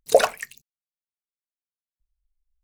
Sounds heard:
splash and splatter, liquid